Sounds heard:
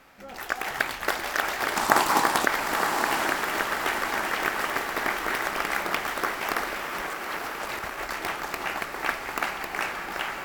applause, human group actions